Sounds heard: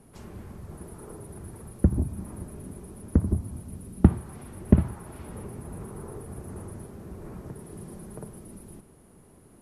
fireworks, explosion